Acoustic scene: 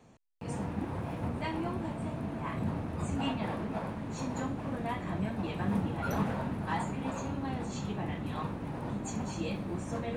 bus